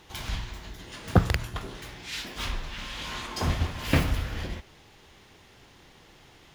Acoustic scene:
elevator